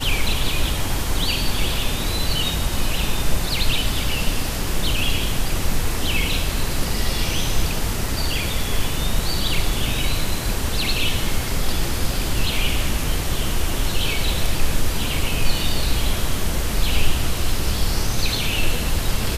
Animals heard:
Black-throated Blue Warbler, Eastern Wood pewee, Pine Warbler, Red-eyed Vireo, Wood Thrush